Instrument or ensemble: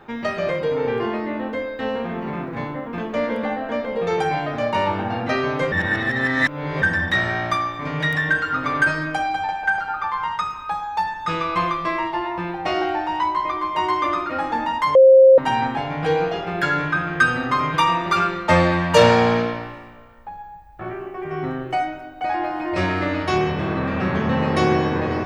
solo piano